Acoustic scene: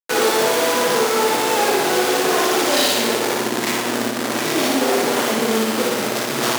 cafe